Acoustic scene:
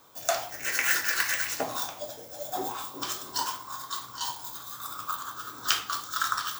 restroom